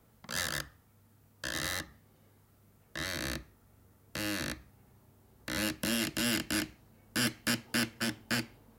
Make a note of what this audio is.
sounds produced rubbing with my finger over a polished surface, my remind of a variety of things
door, groan, grunt, screeching